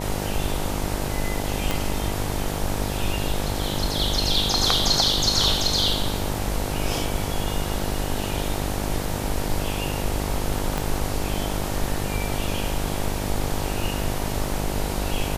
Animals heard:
Hermit Thrush, Ovenbird, Red-eyed Vireo